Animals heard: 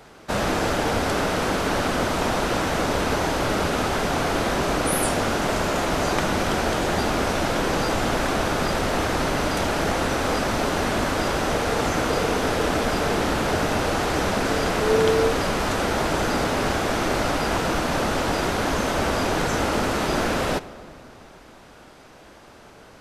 White-eared Ground-Sparrow